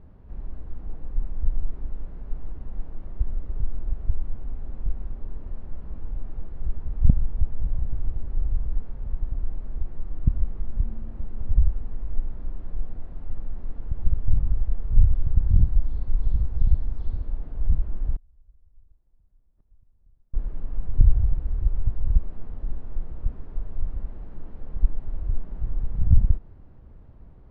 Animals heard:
Ovenbird